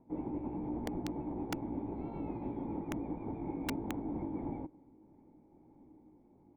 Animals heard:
Black-winged Lapwing, Hadada Ibis